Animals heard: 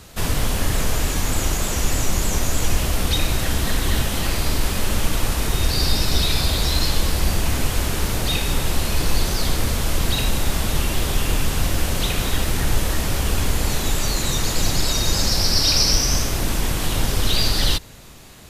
American Robin, Black-and-white Warbler, Black-throated Blue Warbler, Chestnut-sided Warbler, Eastern Wood pewee, Ovenbird, White-throated Sparrow